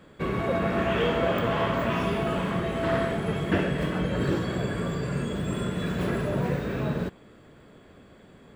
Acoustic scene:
subway station